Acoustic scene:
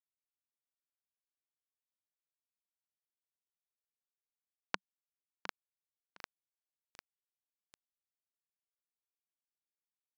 elevator